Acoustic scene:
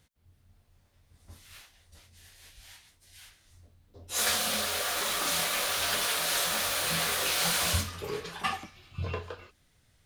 restroom